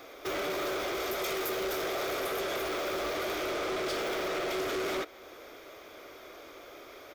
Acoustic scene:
bus